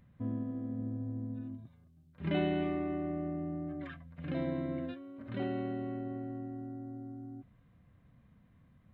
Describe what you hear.
jazz guitar unprocessed fender deluxe amp and dynamic microphone